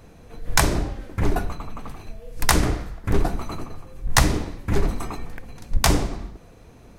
SonicSnaps CCSP closet
Field recordings captured by students from 6th grade of Can Cladellas school during their daily life.
sonsdebarcelona, january2013, cancladellas, spain